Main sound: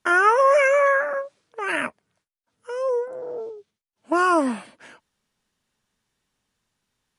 cat meow